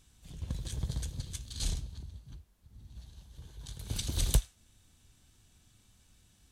Raising and lowering blinds